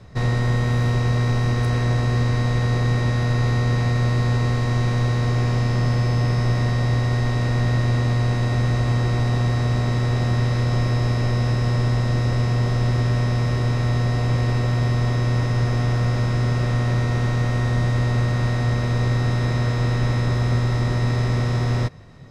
metro subway Montreal electric hum with fluorescent light buzz
hum, light, fluorescent, buzz, metro, Montreal, electric, subway